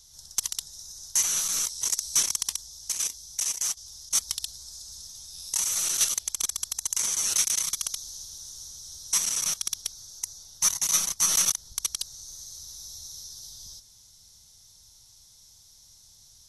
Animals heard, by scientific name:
Magicicada cassini